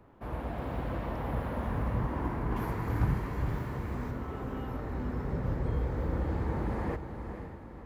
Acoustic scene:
street